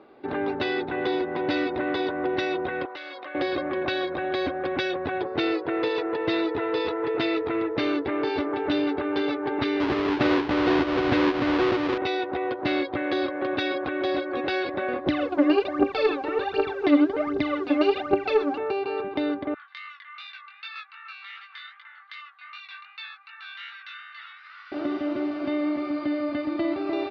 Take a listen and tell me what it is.
race in space
atmospheric song, played by electric guitar, using delay. temp 100, side 4\4.